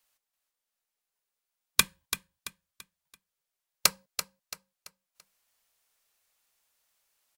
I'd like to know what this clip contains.
BEDSIDE LAMP SWITCH
A bedside lamp being swiched on and off.